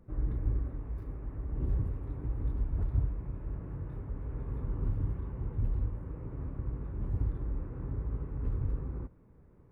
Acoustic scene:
car